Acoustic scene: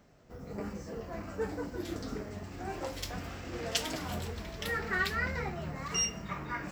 crowded indoor